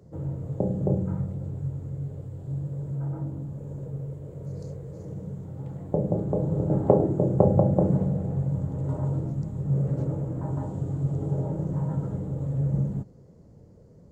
GGB A0218 suspender NE02SW
Contact mic recording of the Golden Gate Bridge in San Francisco, CA, USA at the northeast approach, suspender #2. Recorded October 18, 2009 using a Sony PCM-D50 recorder with Schertler DYN-E-SET wired mic.
Golden-Gate-Bridge, wikiGong, cable, Sony-PCM-D50, contact, field-recording, contact-microphone, Schertler, bridge, steel, contact-mic, microphone, metal, DYN-E-SET